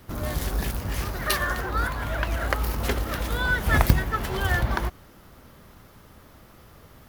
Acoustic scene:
residential area